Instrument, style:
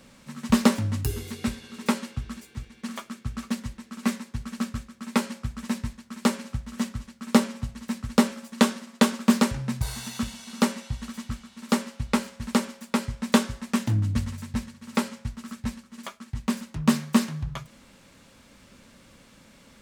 drum kit, latin